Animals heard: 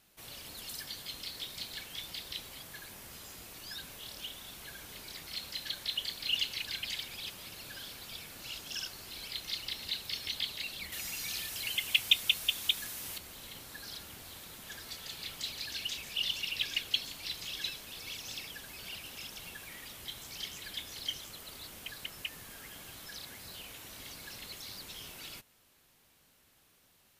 African Thrush, Common Bulbul, Gray-backed Camaroptera